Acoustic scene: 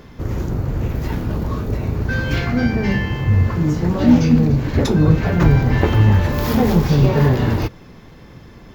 elevator